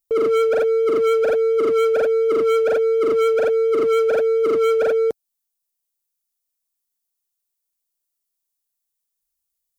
I mixed a sound looking like the sound navigation of a submarine.
I used severals and differents effects like the phaser on a sinusoïdal sound.
I changed the frequency and the rythm which is slowly in order to make this sound.
field-recording, mixed, navigation, sound, submarine